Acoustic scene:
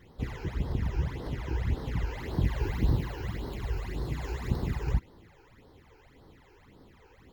street